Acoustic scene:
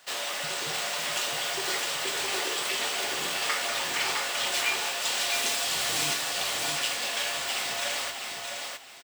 restroom